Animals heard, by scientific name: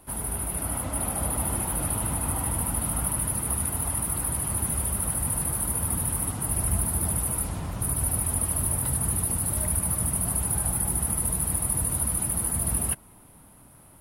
Tettigonia viridissima